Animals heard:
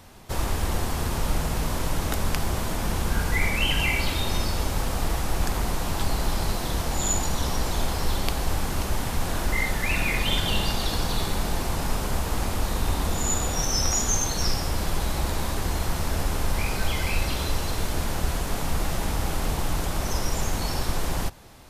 Black-throated Blue Warbler, Brown Creeper, Ovenbird, Swainson's Thrush, Winter Wren